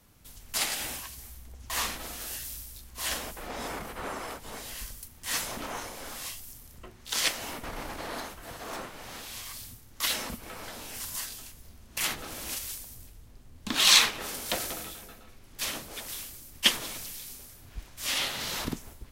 Clean sound of clean snow. Recorded in Russia on Zoom H2.
winter, snow, russia